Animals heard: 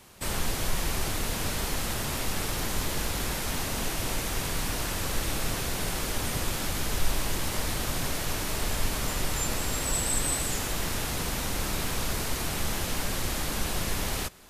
Golden-crowned Kinglet